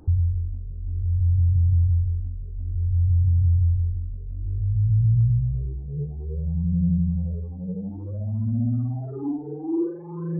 SCIFI SPACESHIP 01
This was a bit like a test to see how Elektrostudio's Model Pro (Moog Prodigy VST Freeware) works and sounds its pretty cool.
alien, scifi, ship, space, star, vehicle, wars